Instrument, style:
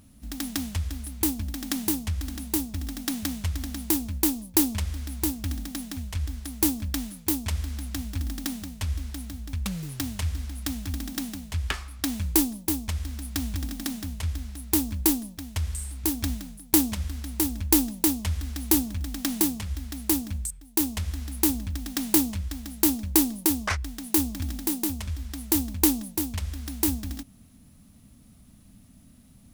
drum kit, latin